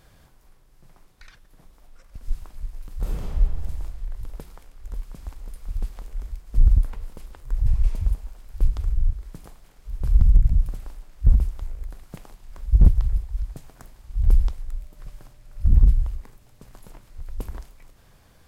Two people walking in a hallway (no heels). Recorded with Olympus LS-100 hanging on our side near the floor. Might have some contact sound but overall not major interference.
footstep, walk, footsteps, walking, hallway